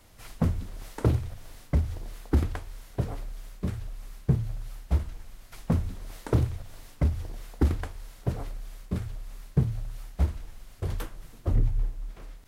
The sound of someone walking up a carpeted staircase in slippers